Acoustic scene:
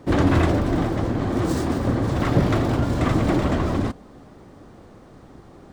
bus